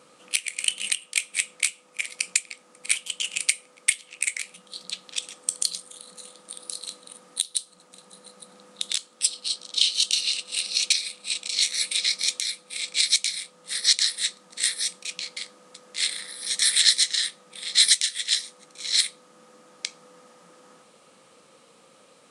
sound4-2shells
This sound was created by two shells.
The one has got sharp textures, the other one smooth surface. I rub them together to make this sound.
Hope it'll be useful.
creative, rub, sea, shells, sound, two